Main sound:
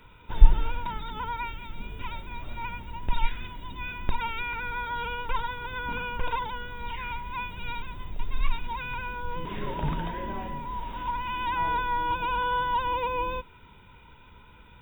mosquito